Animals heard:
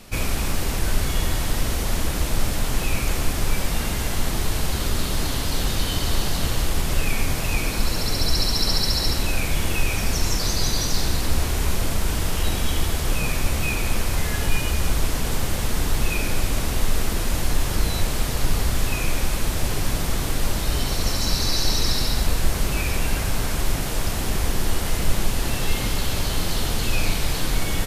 Chestnut-sided Warbler, Ovenbird, Pine Warbler, Tufted Titmouse, Wood Thrush